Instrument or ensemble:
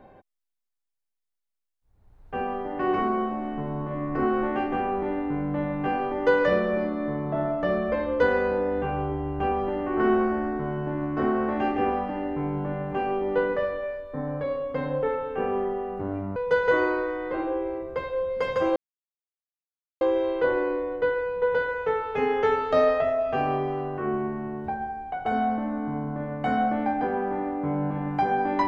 solo piano